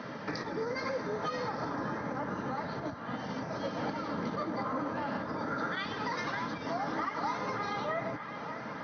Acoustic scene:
park